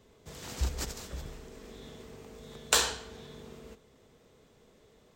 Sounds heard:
light switch